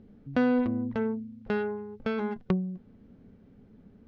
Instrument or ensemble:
acoustic guitar